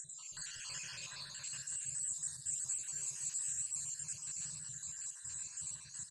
Make these metal pieces move
field-recording, machinery, metal-movements, factory, industry